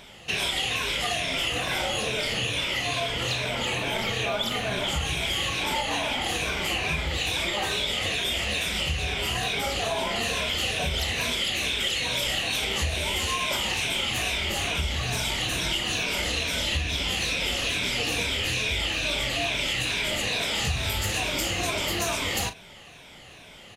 STE-008 Chandigarh evening
The square in Chandigarh's Sector 17 on a December evening, with noisy night birds and human chatter.